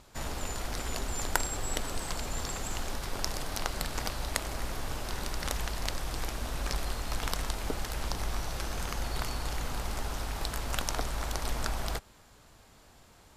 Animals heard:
Black-throated Green Warbler, Golden-crowned Kinglet, Ovenbird